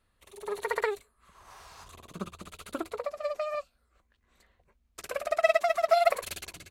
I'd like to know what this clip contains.
velociraptor tongue flicker